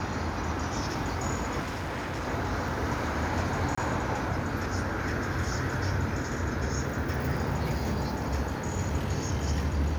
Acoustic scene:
street